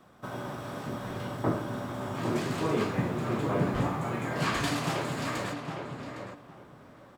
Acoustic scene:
cafe